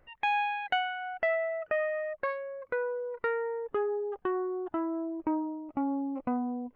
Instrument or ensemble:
electric guitar